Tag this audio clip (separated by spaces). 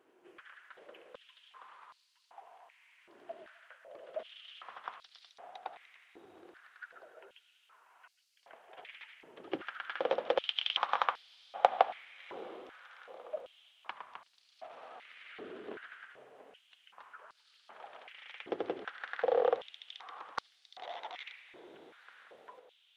ambience background-sound